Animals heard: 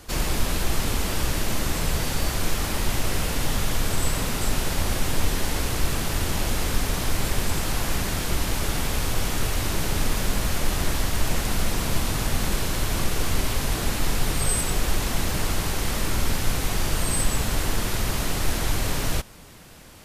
Black-throated Green Warbler, Golden-crowned Kinglet